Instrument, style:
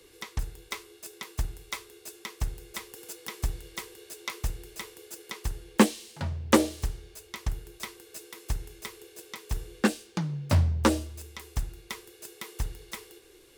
drum kit, latin